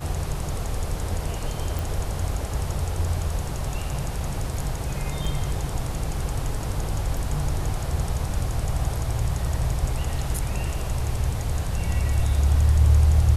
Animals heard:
American Robin, Wood Thrush